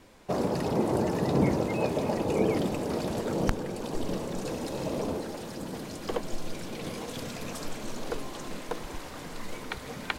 donder water
My first!!
Just some thunder with flowing water in the background and a bird doing some 'singing' ( I believe it's a blackbird).
bird, flowing-water